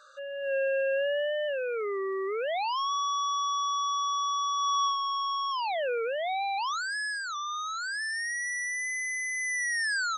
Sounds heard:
musical instrument, music